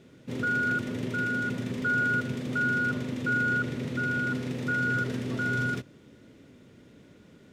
Pelleteuse(st)
A digging machine working recorded on DAT (Tascam DAP-1) with a Rode NT4 by G de Courtivron.